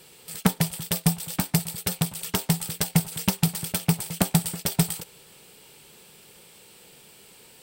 Playing a samba rhythm on different brazilian hand drums, so-called “pandeiros”, in my living room. Marantz PMD 571, Vivanco EM35.
brazil, drum, groove, pandeiro, pattern, percussion, rhythm, samba